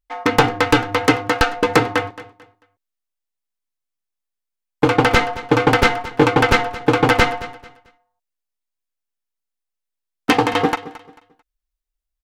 DHOL BEAT
Dhol Drum by Johnny Kalsi of The Dhol Foundation.
Enjoy!
Dhol, Drum